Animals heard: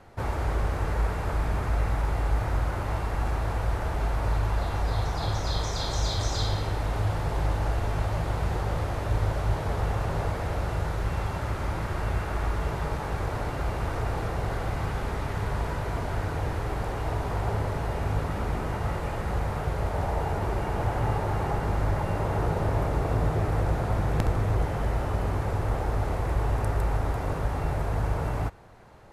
Ovenbird